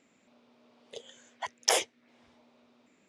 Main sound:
sneeze